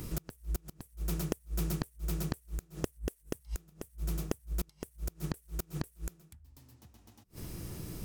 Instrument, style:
drum kit, jazz